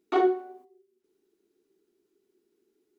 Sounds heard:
bowed string instrument, musical instrument, music